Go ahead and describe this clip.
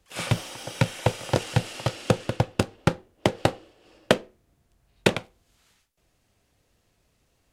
Balloon-Inflate-07-Strain
Balloon inflating while straining it. Recorded with Zoom H4
balloon, inflate, strain